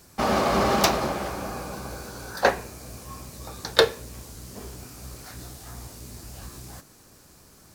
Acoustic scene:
kitchen